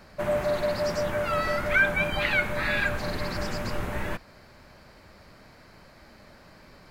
Targowek-Park-Brodnowski-godzina-14-45
PL: Nagranie zegara z Parku Bródnowskiego na Targówku w Warszawie.
ENG: Recording clock Bródno park Targowek in Warsaw.
bell, bells, clock, ring, Targ, wek, zegar